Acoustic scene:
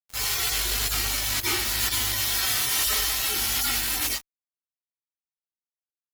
kitchen